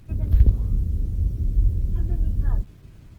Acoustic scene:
car